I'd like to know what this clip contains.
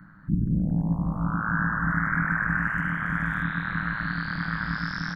left: Sin[700*t + 20*t*Sin[350*t]] / right: Sin[700*t + 40*t*Sin[125*t]] for t=0 to 5
formula, mathematic